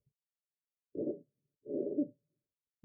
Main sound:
sniff